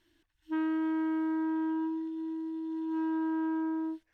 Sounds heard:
wind instrument and woodwind instrument, musical instrument, music